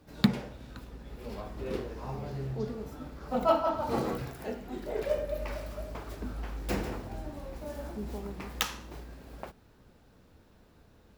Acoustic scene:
restaurant